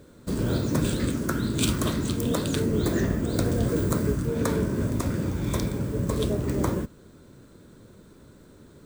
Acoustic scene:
park